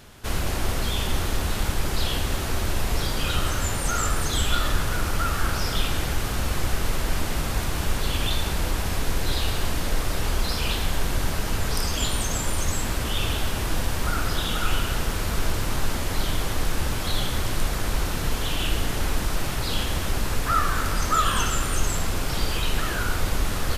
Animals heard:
American Crow, Blackburnian Warbler, Red-eyed Vireo